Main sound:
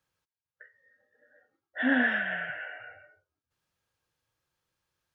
sigh